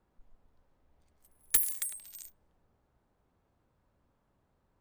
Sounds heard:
coin (dropping), domestic sounds and home sounds